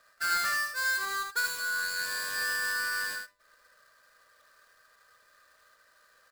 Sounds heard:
harmonica, musical instrument, music